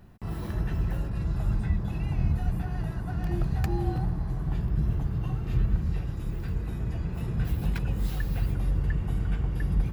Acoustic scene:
car